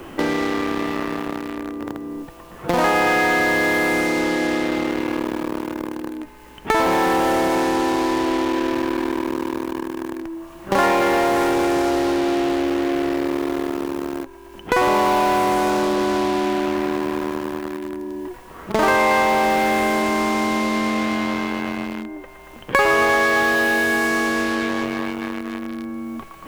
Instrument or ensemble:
electric guitar